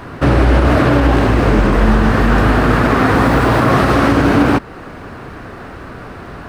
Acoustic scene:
residential area